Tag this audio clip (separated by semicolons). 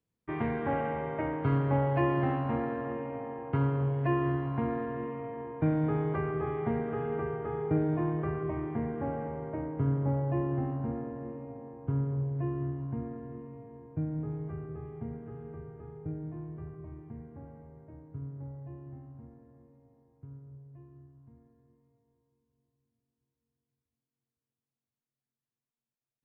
ambience; japan; loop; music; Piano; song; string; summer